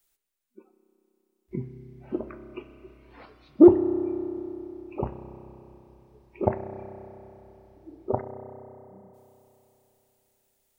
Sounds of drinking, or swallowing.
use this for any of your drinking or swallowing sound needs.
gulp, drink, swallow